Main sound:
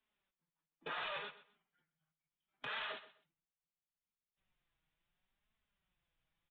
sniff